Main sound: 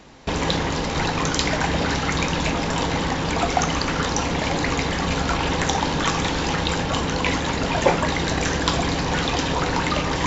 pump